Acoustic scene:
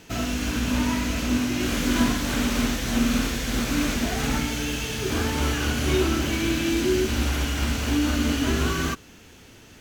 cafe